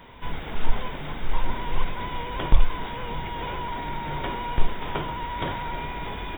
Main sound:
mosquito